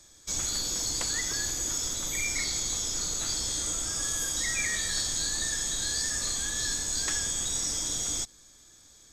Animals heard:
Black-billed Thrush, Buckley's Forest-Falcon, Long-billed Woodcreeper